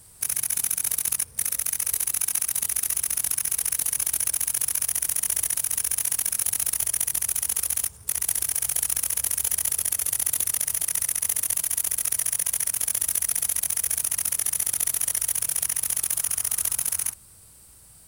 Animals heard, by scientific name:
Tettigonia viridissima